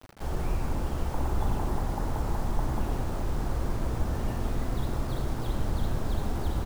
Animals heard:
Eastern Wood pewee, Ovenbird, Red-eyed Vireo